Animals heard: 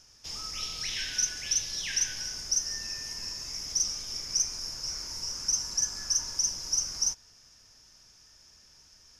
Black-capped Becard, Dusky-capped Greenlet, Screaming Piha, Thrush-like Wren